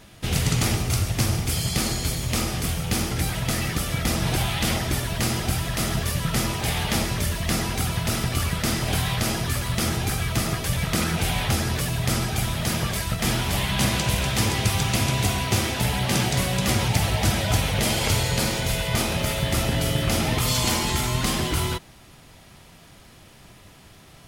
Rise-of-Mankind
I created these perfect loops using my Yamaha PSR463 Synthesizer, my ZoomR8 portable Studio, and Audacity.
My Original Music can be found here: